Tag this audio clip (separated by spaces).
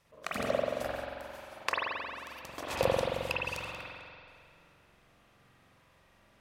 object box recording unprocessed